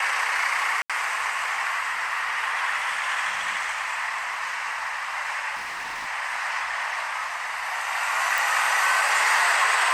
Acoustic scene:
street